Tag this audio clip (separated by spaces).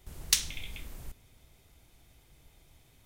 battery click fry plug spark speaker voltage